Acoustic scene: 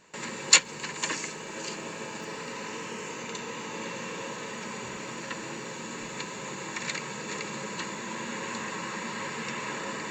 car